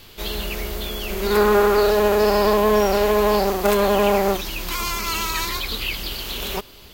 Kimalainen pörrää kukassa, taustalla muut hyönteiset surisevat, pikkulintuja. Kesäinen niitty.
Paikka/Place: Suomi / Finland / Vihti, Hongisto
Aika/Date: 16.06.1993